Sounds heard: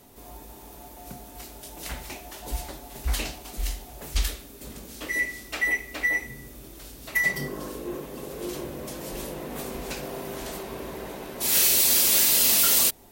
footsteps, microwave, running water